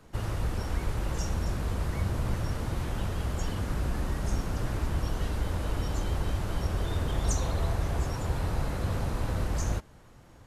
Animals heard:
Rufous-capped Warbler